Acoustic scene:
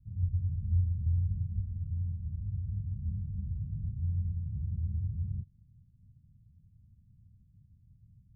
car